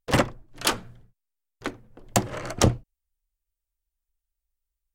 Dorm Door Open Close
An edited version of pagancow's Dorm Door Open and Dorm Door Close - a large door with an industrial, metal doorknob opening and then closing. I removed a little of the background noise and combined the two files.